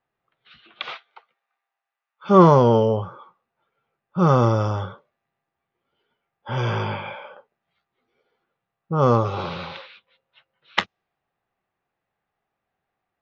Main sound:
sigh